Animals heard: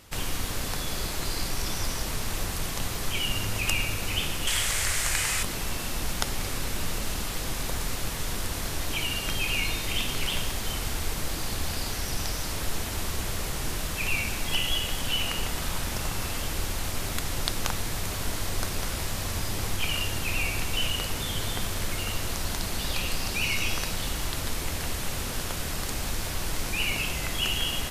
American Robin, Black-throated Blue Warbler, Hermit Thrush